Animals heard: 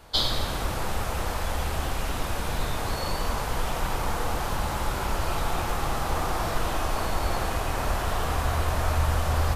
Black-throated Blue Warbler, Black-throated Green Warbler